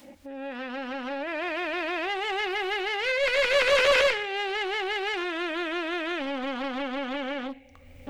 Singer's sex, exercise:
female, arpeggios